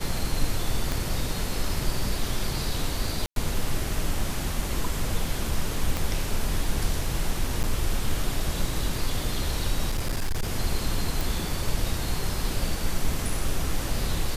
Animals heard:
Common Yellowthroat, Winter Wren